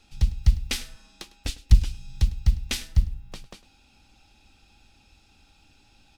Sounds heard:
drum kit, percussion, musical instrument, music